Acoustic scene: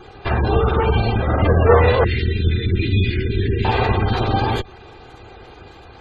cafe